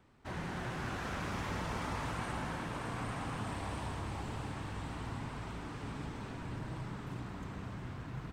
City Street Traffic 01
Evening traffic on a four lane road (University Ave.) in Berkeley, California recorded from the sidewalk. Speed limit is 30 MPH.
Rode M3 > Marantz PMD661.
cars, traffic, city, urban, street, ambience